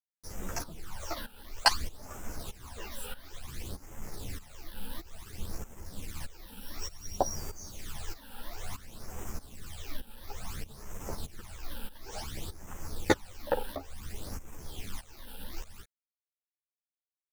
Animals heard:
Black-throated Green Warbler, Blue-headed Vireo